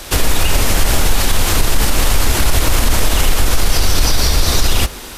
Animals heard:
Chestnut-sided Warbler